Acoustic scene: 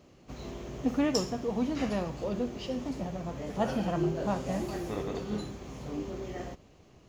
crowded indoor